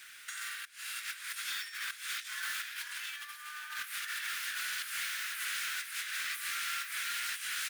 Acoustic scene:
crowded indoor